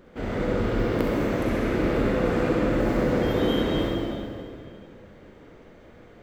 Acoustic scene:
subway station